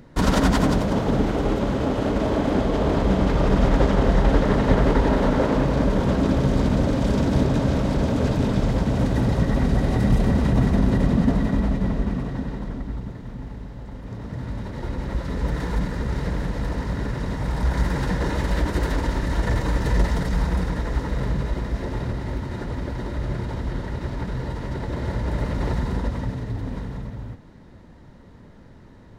Going through a car wash with two Luhd mics right up against the windscreen, connected to a Zoom H1 recorder.
water, industrial, mechanical, car-wash, carwash, air, machinery